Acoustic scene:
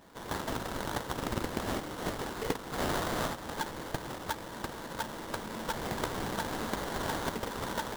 car